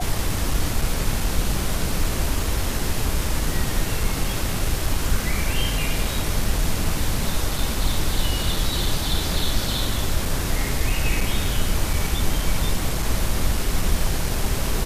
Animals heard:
Hermit Thrush, Ovenbird, Swainson's Thrush